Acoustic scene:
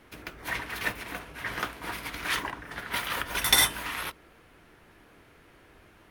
kitchen